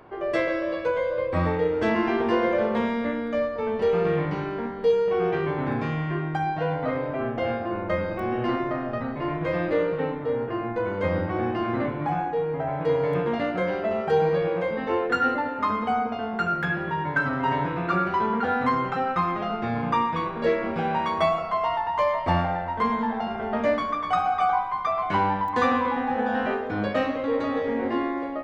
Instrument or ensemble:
solo piano